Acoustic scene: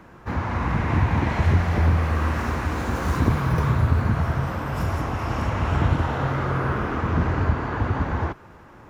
street